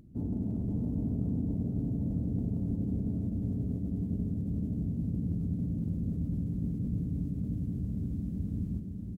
piano sfx
Pressed sustain pedal and played on piano's strings inside of it.
Might be used as a horror sound.